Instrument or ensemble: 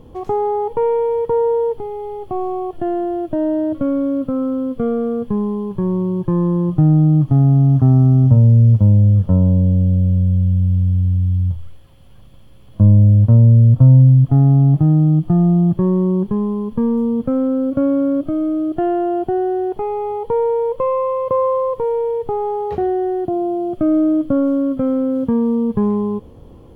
electric guitar